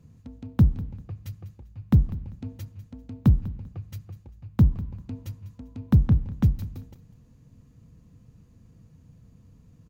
Ambient Groove 009
Produced for ambient music and world beats. Perfect for a foundation beat.
groove, drum, ambient, loops